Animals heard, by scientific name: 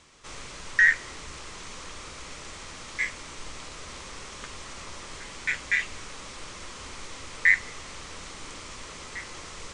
Boana bischoffi